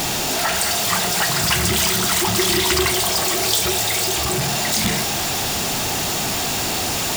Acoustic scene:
restroom